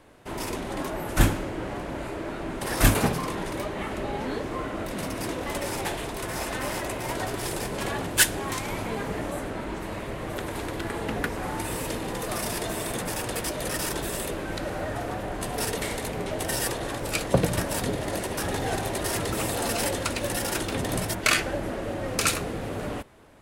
Edmonton store circa July 2002
Recorded in July 2002 when I was on a trip to Edmonton, Alberta, Canada. We start near the entrance of the store where the checkout is, walk around then we finish after we again pass the checkout. You actually hear the sound of me buying something, may have been a pack of Pokémon cards or something like that. You do hear some people speaking I believe Ukrainian there, as Edmonton does have a fair-sized Ukrainian population.
I cannot remember which exact store this is in Edmonton, but it was not a Walmart or Zellers.
I dedicate this to my friend Peter who was actually born in Edmonton, and it was his parents we stayed with during our trip. R.I.P. Pete.
Note: I did edit the sound from the original tape recording as near the end a few of us including myself, my Aunt Harriet, Peter and a living friend of mine are talking for about 30 or so seconds, but I did my best to seamlessly edit so that the jump won't be obvious.
2000s, 90s, alberta, canada, cash, cash-register, checkout, department-store, edmonton, electronic, printer, printing, retail, retro, shop, shopping, store, supermarket